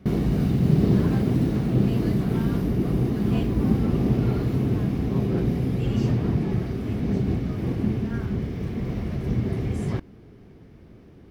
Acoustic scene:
subway